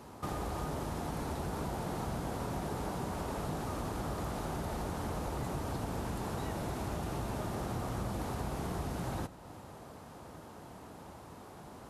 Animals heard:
Blue Jay, Canada Goose